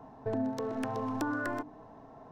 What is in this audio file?
Midnight Landing *Unfinished*
120BPM
*The complete version will bring the synths back a little and allow the percussion more presence, while also being full and complete, some sections are noted to change.*
There has been a big gap from my last upload till now, I was hoping to release something more full and complete although got caught up in my studies, So I thought I would release the unfinished version of my Death Stranding inspired Track. Props to LowRoar and Iceland for the initial inspiration.
Kojima, Sci-fi, Ambient, Music, DeathStranding, Space, Orchestra, Icelandic, violin, LowRoar, concert, video-game, Future, Harmonics, Explore, hope, Electronic, apocalypse, DontBeSoSerious, Ambience, Melody, Fiction, beyond, Piano